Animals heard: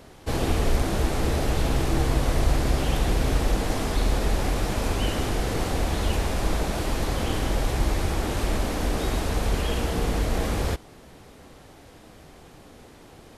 Red-eyed Vireo